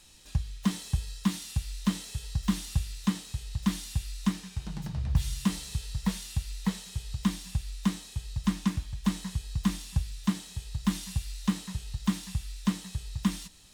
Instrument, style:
drum kit, rock